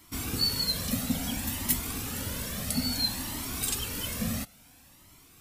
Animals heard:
Red-backed Scrub-Robin